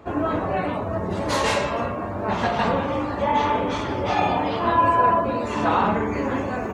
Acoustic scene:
cafe